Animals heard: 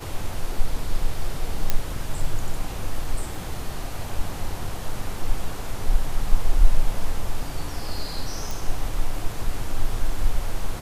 Black-throated Blue Warbler